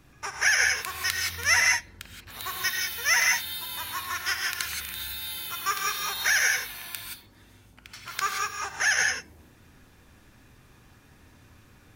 03 Furreal Friends Monkey
This is a recording of a Furreal Friends toy monkey. It was recorded at home using a Studio Projects C1.
furreal-friends, monkey, toy